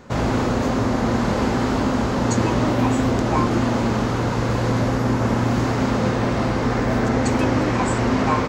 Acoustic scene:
subway